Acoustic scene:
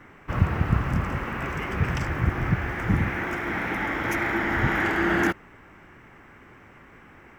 street